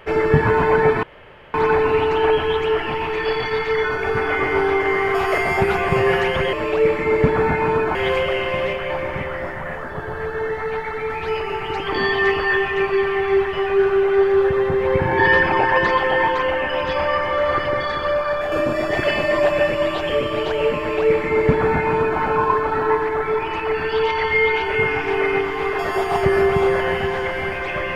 Ambient Sound and Noise Scape recorded with a SONY minidisk , created with a sampler ROLAND S10 , MICROMOOG and some other noises ( mini studio )
ambient, scape, sound, noise